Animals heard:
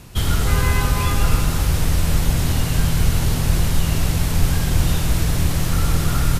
American Crow, Blue-headed Vireo